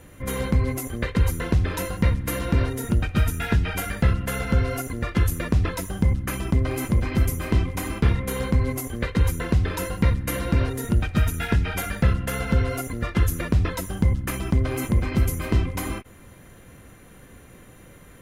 Game win screen background music
This Audio track was created with Apple Garageband back in 2013.
It was part of a game I made for my bachelors thesis.